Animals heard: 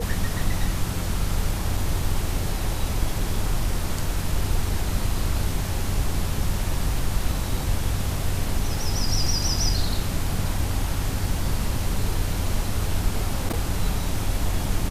Black-capped Chickadee, Mourning Dove, Yellow-rumped Warbler